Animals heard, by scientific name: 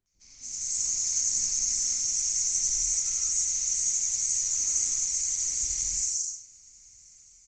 Cicadatra atra